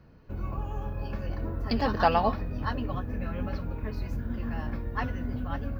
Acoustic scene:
car